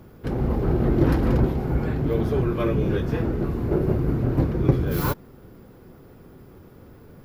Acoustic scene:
subway